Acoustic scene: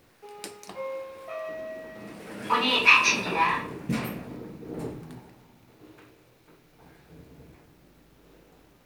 elevator